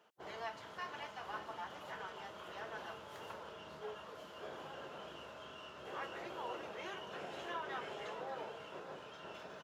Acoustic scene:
subway